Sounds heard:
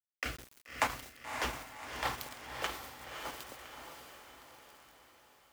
footsteps